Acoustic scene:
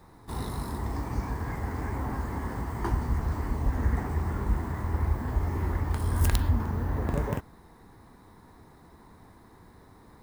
park